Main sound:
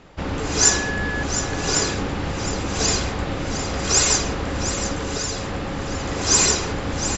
slide rail